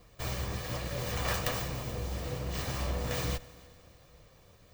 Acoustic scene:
elevator